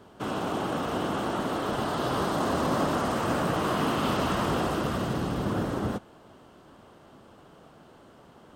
Waves Newport Beach CA 5 20 17-mc
Waves at Newport Beach, CA at night.
Newport, Waves